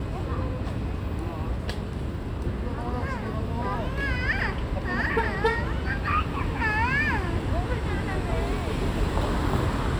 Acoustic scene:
residential area